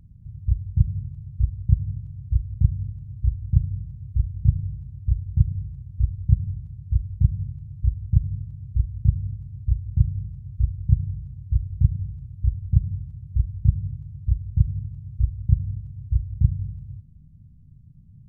Heartbeat sfx w/ reverb
Modified heartbeat created in Ableton Live with an ambient reverb.
heart, heart-beat